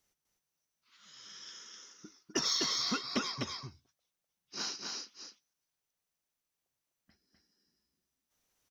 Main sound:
cough